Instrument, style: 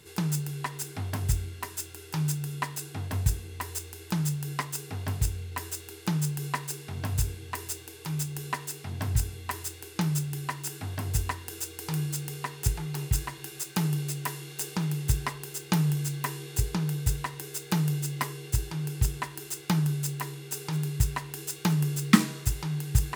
drum kit, afrocuban